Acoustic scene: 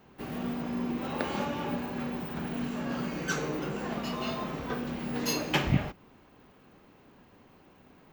cafe